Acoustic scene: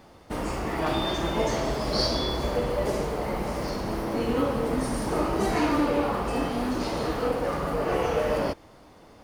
subway station